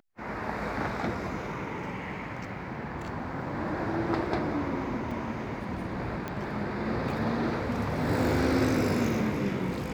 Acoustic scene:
street